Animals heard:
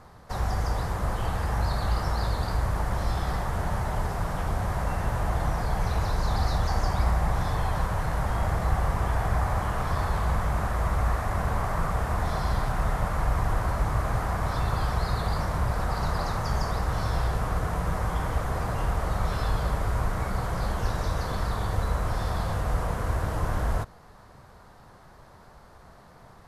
Chestnut-sided Warbler, Common Yellowthroat, Gray Catbird, Yellow Warbler